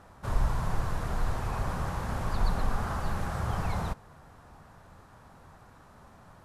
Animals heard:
American Goldfinch, Northern Cardinal